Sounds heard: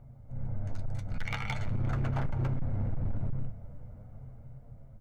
coin (dropping), domestic sounds and home sounds